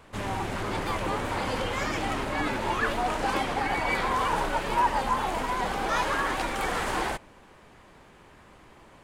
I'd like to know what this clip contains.
Uimaranta, lapsia uimassa / A beach, children swimming and shouting
Lasten vilkasta elämöintiä ja veden loisketta uimarannalla. Välillä vähän aikuisten puhetta. Kesä.
A beach, children swimming and shouting in the water and on the beach, splashes, some adults.
Paikka/Place: Suomi / Finland / Vihti, Myllylampi
Aika/Date: 10.07.2003